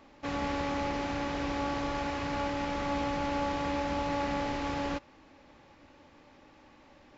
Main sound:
fan